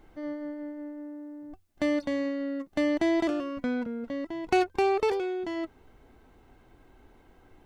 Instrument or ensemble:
acoustic guitar